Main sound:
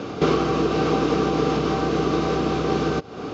fan